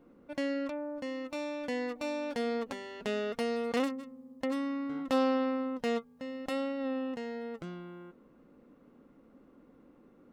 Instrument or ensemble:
acoustic guitar